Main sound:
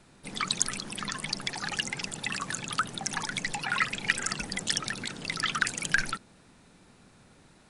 stream or river